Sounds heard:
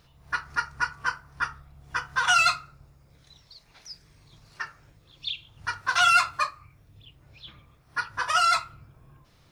chicken and rooster, fowl, livestock and farm animals and working animals, animal